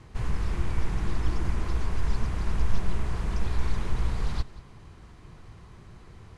Meadow in the south of Hanover/Germany. Distant Swallows and other birds. Primo EM172 into Sony PCM-D50.